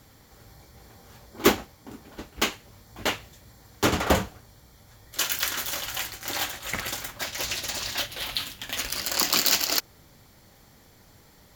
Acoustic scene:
kitchen